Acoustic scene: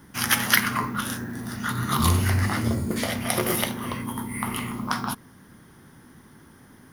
restroom